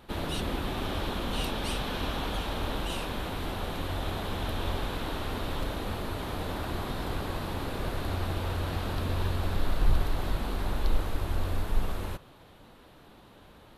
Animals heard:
Hawaii Amakihi